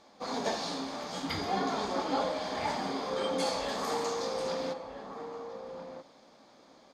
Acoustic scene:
cafe